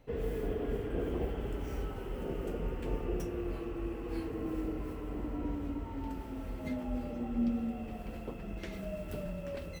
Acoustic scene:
subway